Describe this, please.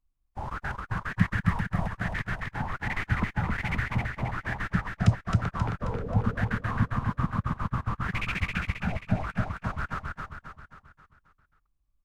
This is a sound effect I made by messing around in Garage Band. It started out with a sound-effect of me typing, but I played around with the FX and now we have something strange.